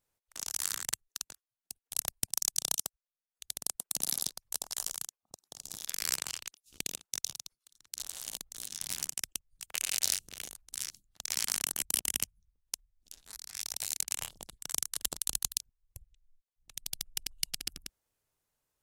sounds like leather
recorded with Olympus DM-550, iced-lolly sticks pressed against and broke in the end
wood, grit, grate, scrunch, leather, gnash, field-recording, scroop, crunch, creak